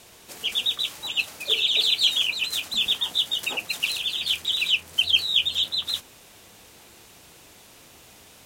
chicks in hen house low ceiling barn room crispy
room, low, ceiling, hen, chicks, house, barn